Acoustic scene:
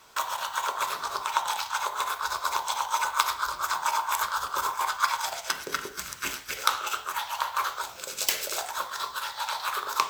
restroom